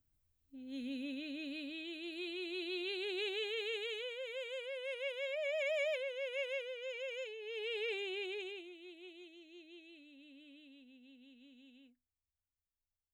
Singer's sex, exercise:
female, scales